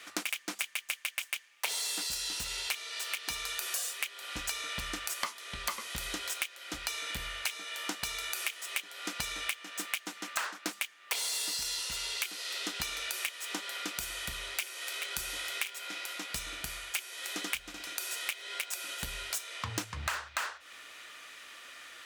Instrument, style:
drum kit, latin